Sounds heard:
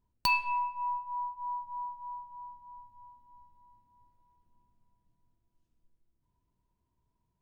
dishes and pots and pans, chink and clink, domestic sounds and home sounds, glass